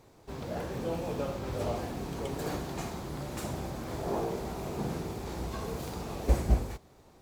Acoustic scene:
restaurant